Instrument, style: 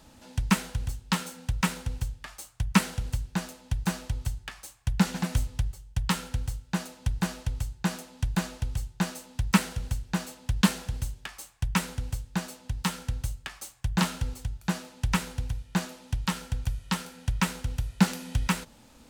drum kit, rock